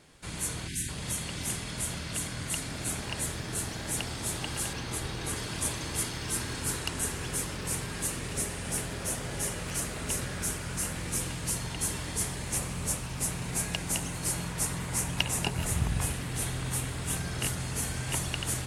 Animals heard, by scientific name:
Yoyetta repetens